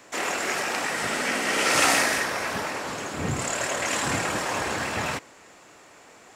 FX - vehiculos